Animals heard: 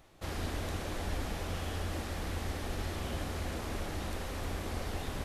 Red-eyed Vireo